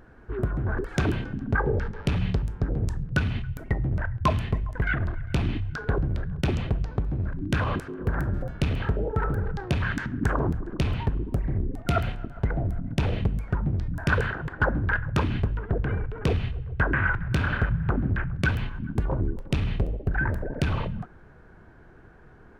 wtfgroove cut
Trashy drumgroove - 31 bars at 110 Bpm with a deranged electronic sequencer created with Reaktor 5
beat, electronic, industrial, sequencer